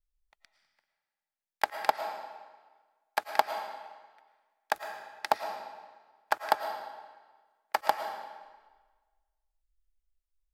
button press plastic alarm clock
press, alarm, clock, plastic, button